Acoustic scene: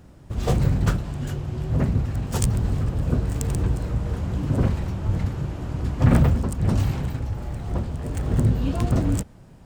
bus